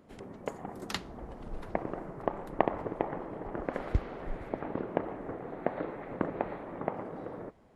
Yet More Fireworks
Recorded from the window of my attic flat in Walkley Bank, Sheffield. This is the moment of New Year's Day 2021. You can hear a small amount of children in the background and one child suddenly shouting "Happy New Year" and scaring the bejesus out of me at about 3 minutes. I change position at 1 minute 30 (pretty much climbing entirely out of the window) and you get a much more impressive surround sound feel after that. There's also a huge explosion right at the end that is definitely worth waiting for.
Fireworks, Explosions, New-Year, Bonfire-Night, July-4th